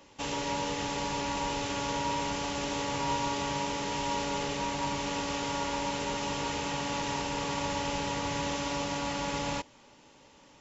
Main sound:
fan